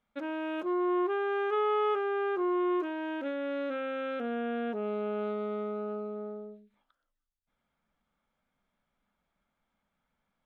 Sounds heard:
wind instrument and woodwind instrument, musical instrument, music